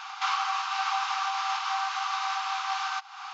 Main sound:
fan